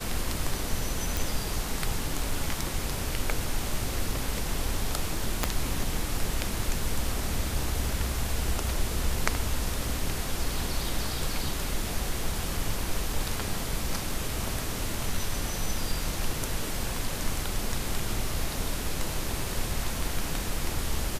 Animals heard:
Black-throated Green Warbler, Ovenbird